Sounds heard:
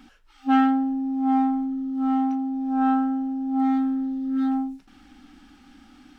wind instrument and woodwind instrument, musical instrument, music